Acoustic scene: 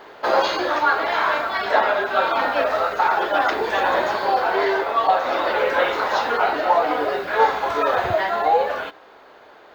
crowded indoor